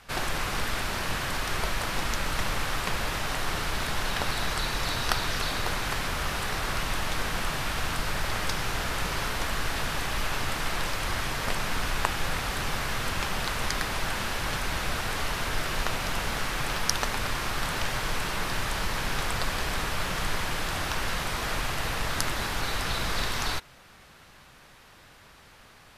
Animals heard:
Ovenbird